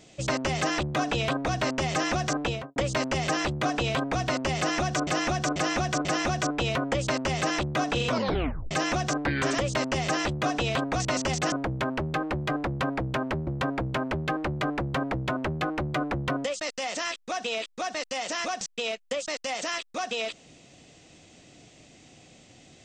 Tribute to Weasel Buster Tribe (kickbass without kick music with a sliced voice)